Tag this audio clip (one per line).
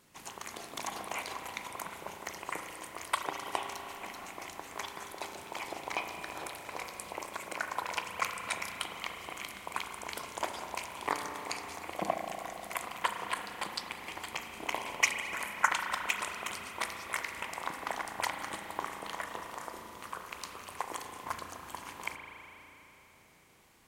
fieldrecording
field-recording